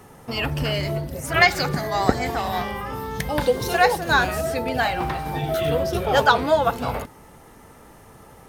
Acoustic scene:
crowded indoor